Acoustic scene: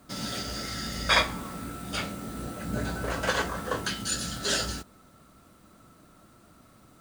kitchen